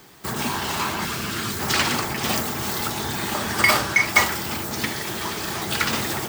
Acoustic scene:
kitchen